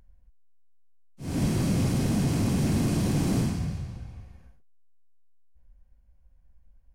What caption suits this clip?
This sound shows the noise that hand dryer does when someone is drying his hands.
It was recorded in the toilets of Tallers building in Campus Poblenou, UPF.
dryer, Tallers, Hand, WC, Wet, campus-upf, UPF-CS14